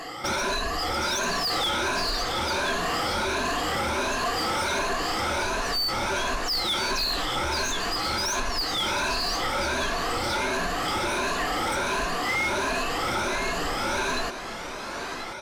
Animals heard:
Rufous-collared Sparrow, Yellow-backed Oriole